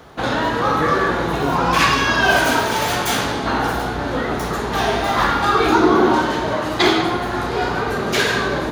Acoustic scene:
restaurant